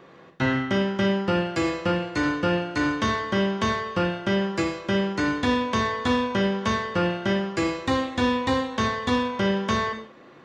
piano3 ex6 bad good
Piano dataset containing 127 audios from the 6 first exercises of Hanon's The Virtuoso Pianist, and the corresponding pitch and chroma labeling. It is used for the automatic assessment of piano exercises.
keyboard, piano, automatic-assessment